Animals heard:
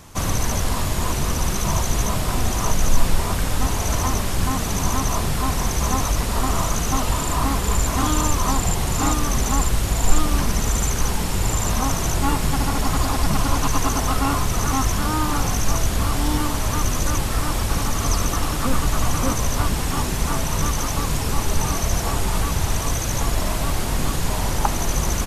Egyptian Goose